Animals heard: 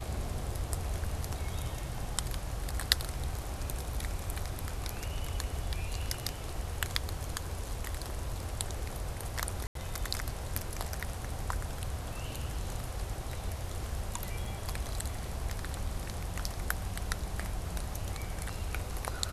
American Crow, Great Crested Flycatcher, Wood Thrush